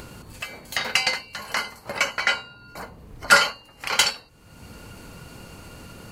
Metal handling bars in container